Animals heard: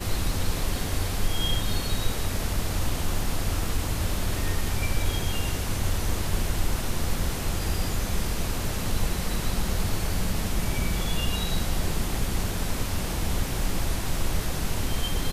Hermit Thrush, Yellow-rumped Warbler